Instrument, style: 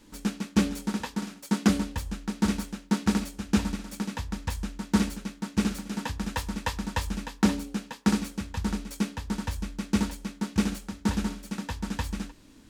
drum kit, latin